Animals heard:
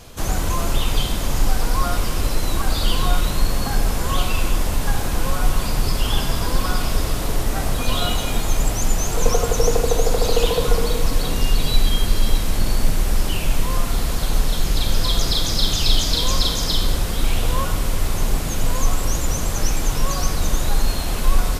Black-and-white Warbler, Canada Geese, Eastern Wood pewee, Hermit Thrush, Ovenbird, Pileated Woodpecker, Pine Warbler, Red-eyed Vireo